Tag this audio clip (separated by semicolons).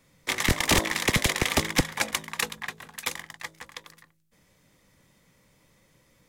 dropping; plastic; request